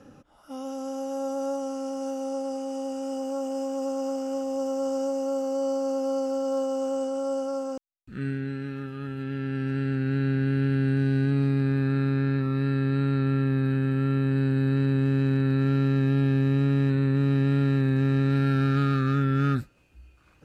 Two sustained voice samples I subsequently pitch shifted and layered for an ambient work (to achieve an 80's choir pad effect). The key is ALMOST in middle C, but slightly off...because I can't sing. The second, lower voice sample was recorded extremely close to the mic to achieve clipping; I wanted to get a buzzy, boomy sound out of it.